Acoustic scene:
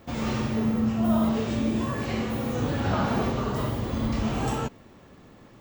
crowded indoor